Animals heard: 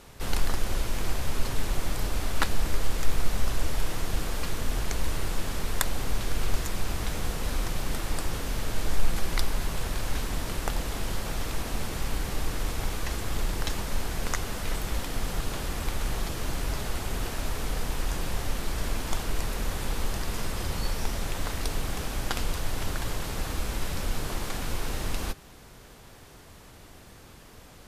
Black-throated Green Warbler